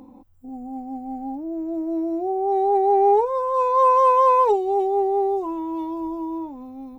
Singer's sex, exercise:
male, arpeggios